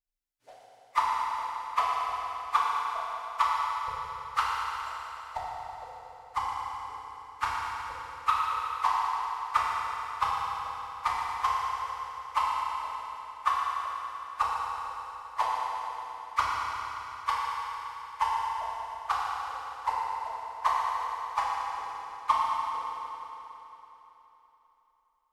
Quick Whoosh 1
Sounds like somebody is ready to fight with their mighty combat fists!
(Recorded on Zoom H1. Mixed in Cakewalk by Bandlab)